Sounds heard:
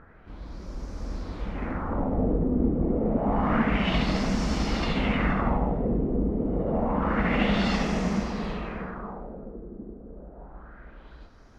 subway and metro and underground, rail transport, vehicle